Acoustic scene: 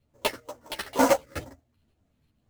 kitchen